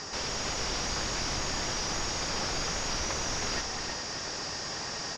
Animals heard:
Thrush-like Wren